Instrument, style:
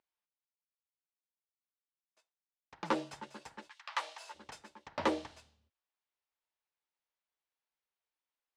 drum kit, neworleans